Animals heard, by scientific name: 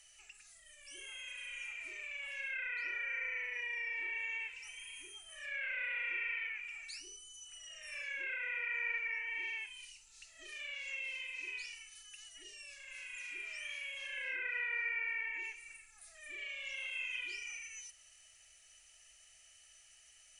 Leptodactylus labyrinthicus, Physalaemus albonotatus, Physalaemus cuvieri